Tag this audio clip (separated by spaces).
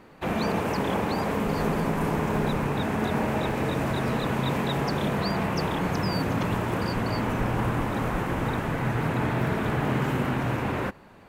Omsk park Russia victory-park birds bird town hum traffic athmosphere cars noise field-recording city